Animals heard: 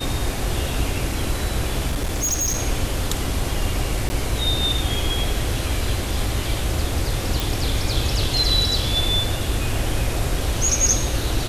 Black-capped Chickadee, Ovenbird